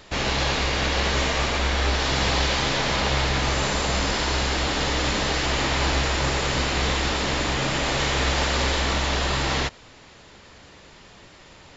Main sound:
fan